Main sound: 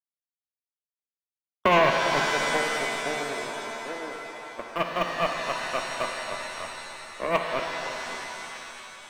laughter